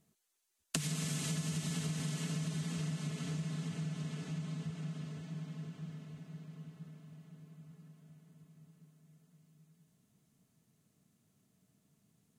SNARE (House)
This is a snare I made using a preset snare from FL Studio, modified, mixed and mastered on my own.
snare, big, dubstep, house, room